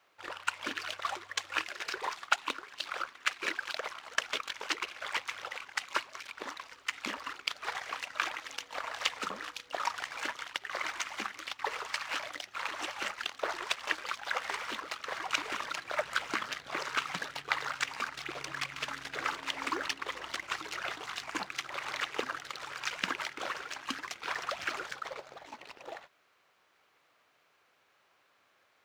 Legs splashing in flowing water 2
legs splashing in water